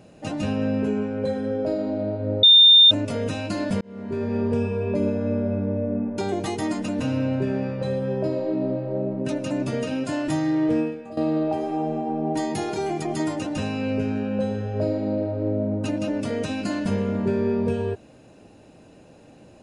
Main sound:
guitar